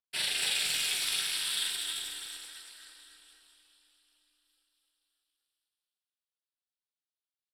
Fan Switching off edited (power down)
one edit of a fan turning off